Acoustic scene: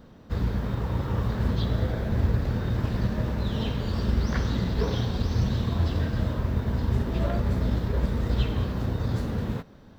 residential area